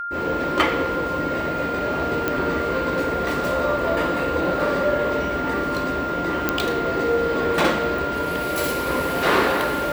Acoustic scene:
restaurant